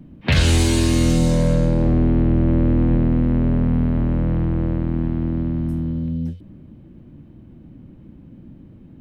04 E. death metal guitar hit
Guitar power chord + bass + kick + cymbal hit